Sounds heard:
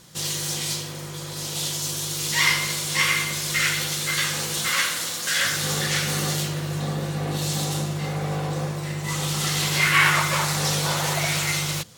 cutlery dishes, microwave, running water